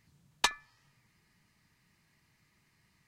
sound of stones